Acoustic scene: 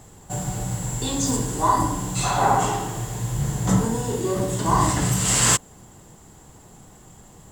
elevator